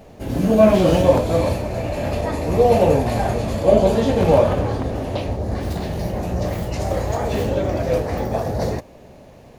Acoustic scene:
crowded indoor